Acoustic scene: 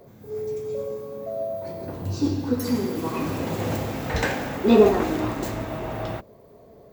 elevator